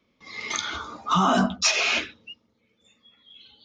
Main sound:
sneeze